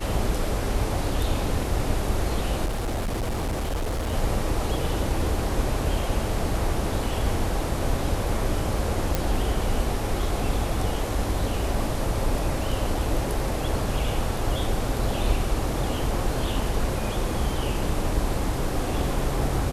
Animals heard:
Scarlet Tanager